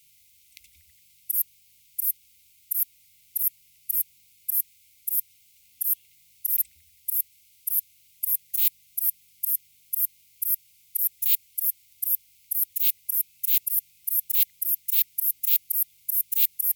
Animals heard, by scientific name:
Ephippiger diurnus